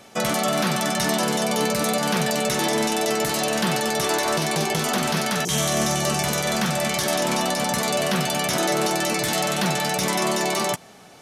Loop- Ethereal 2
A loop created from one of my constructs (jcg) using Buzz software.
from the same piece as Ethereal_1 but with percussion.
fairy, fantasy, magic, sparkle